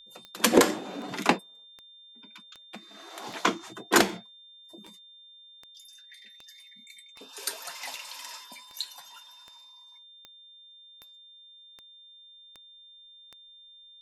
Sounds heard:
running water, wardrobe drawer open close